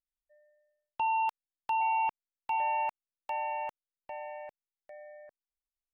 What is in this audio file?
pedestrian crossing alicante 4
Clear sound of the acoustic signal from some crossing pedestrians in the city center of Alicante (Spain). Recreated on Audacity from a rescued recording taken on a pedestrian crossing from Calderón de la Barca street.